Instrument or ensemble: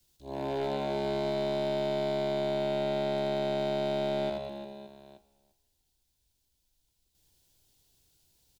accordion